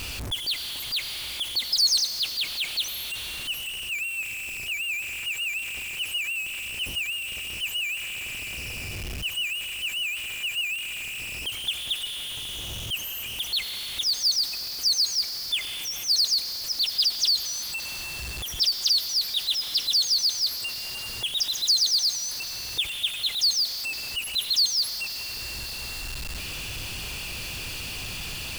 Bird Whistle
One of those whistles that you add water to and it sounds like a bird. Added reverb for fun.
Bird, effects, Whistle